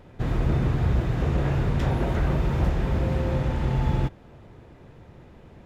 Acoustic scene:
subway